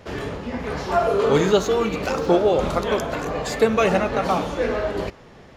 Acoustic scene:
restaurant